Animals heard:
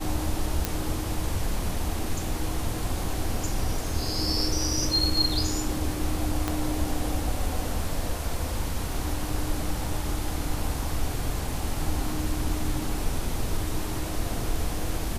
Black-throated Green Warbler